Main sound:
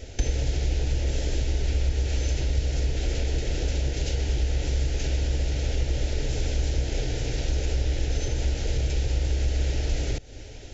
fan